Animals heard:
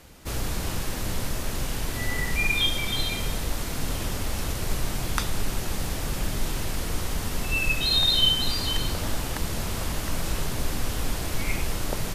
Hermit Thrush, Veery